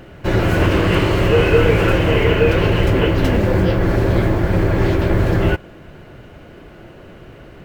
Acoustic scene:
bus